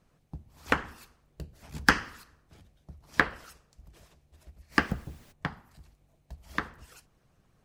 Cutting Zucchini
Just a big zucchini on a wooden cutting board getting cut by a big knife. Zoom H2 recording.